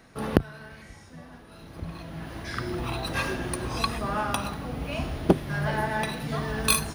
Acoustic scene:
restaurant